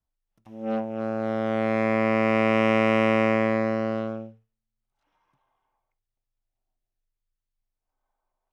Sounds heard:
wind instrument and woodwind instrument, musical instrument, music